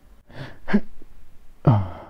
37-Intento de hablar ascensor
animation, foley, office